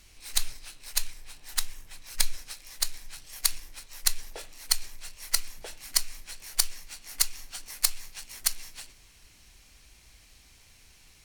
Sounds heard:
rattle (instrument), percussion, musical instrument, music